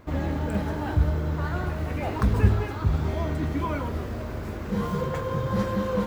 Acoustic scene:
park